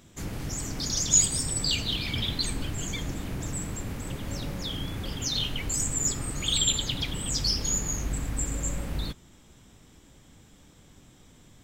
Bird song ( erithacus rubecula ) recorded with ZoomH2in garden of Rixos Premium hotel in Belek ,Turkey. October2008